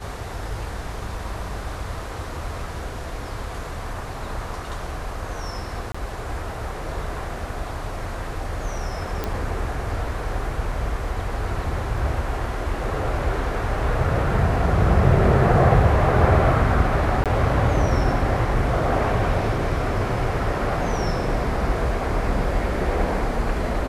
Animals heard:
Red-winged Blackbird